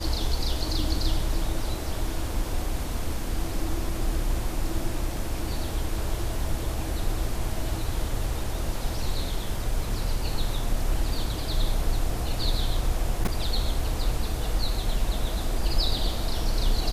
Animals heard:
American Goldfinch, Black-throated Green Warbler, Ovenbird